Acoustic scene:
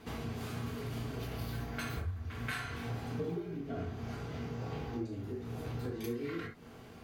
restaurant